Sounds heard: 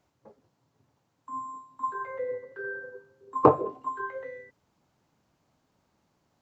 phone ringing